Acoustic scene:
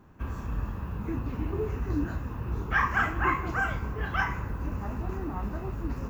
park